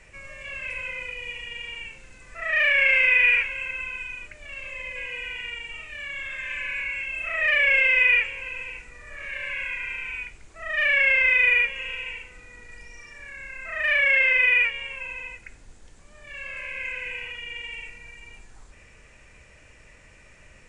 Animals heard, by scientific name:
Leptodactylus podicipinus, Physalaemus albonotatus